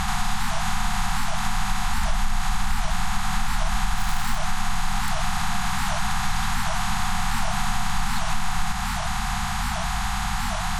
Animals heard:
Hawaii Amakihi